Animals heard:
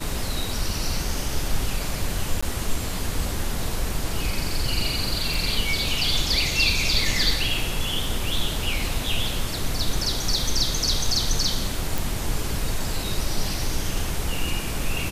American Robin, Black-throated Blue Warbler, Ovenbird, Pine Warbler, Rose-breasted Grosbeak, Scarlet Tanager